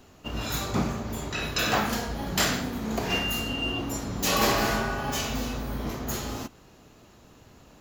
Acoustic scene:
cafe